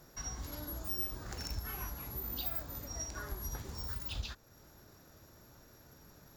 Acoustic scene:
park